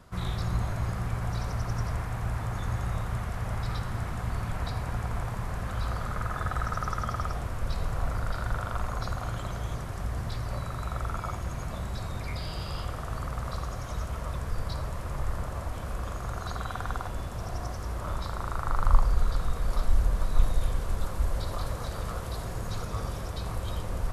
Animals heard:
Common Grackle, Red-winged Blackbird, unidentified bird